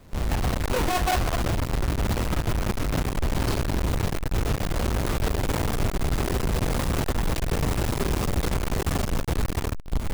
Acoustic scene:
park